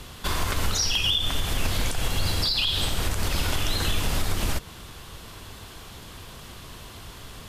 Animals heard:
Red-eyed Vireo, Wood Thrush, Yellow-bellied Sapsucker